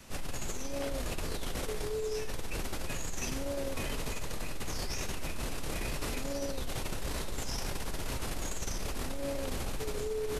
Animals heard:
White-tipped Dove, unidentified bird